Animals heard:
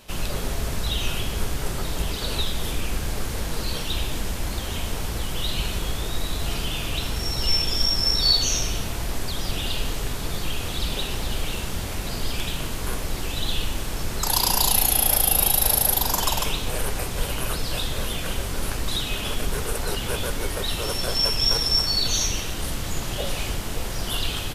Black-throated Green Warbler, Eastern Wood pewee, Red Squirrel, Red-eyed Vireo